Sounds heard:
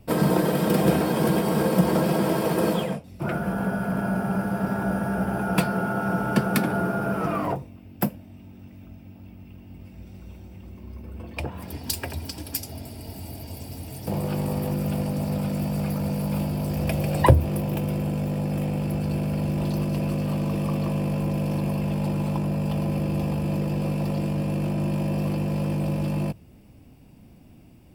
coffee machine, running water